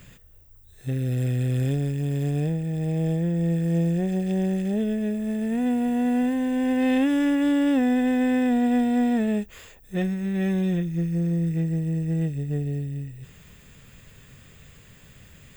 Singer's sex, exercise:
male, scales